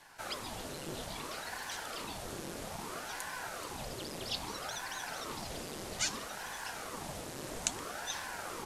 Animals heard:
Hawaii Amakihi, House Finch